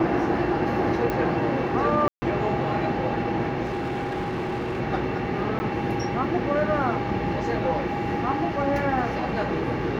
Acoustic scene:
subway